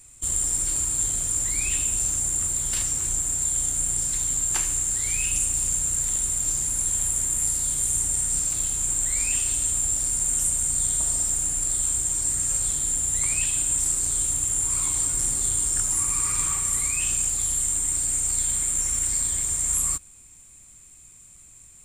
Birds and bugs in the woods of Costa Rica
Birds and insects and other sounds recorded in the Osa Peninsula of Costa Rica. Daytime. December 2015. Recorded with an iPhone.